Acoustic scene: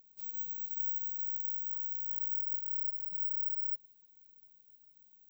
kitchen